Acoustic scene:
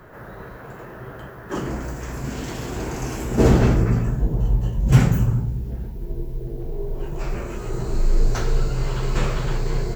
elevator